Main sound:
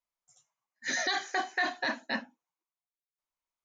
laughter